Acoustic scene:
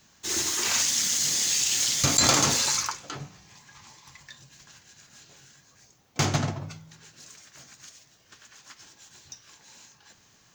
kitchen